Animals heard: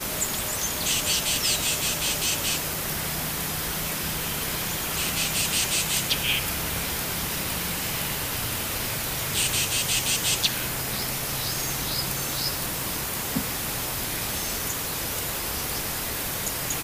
Rattling Cisticola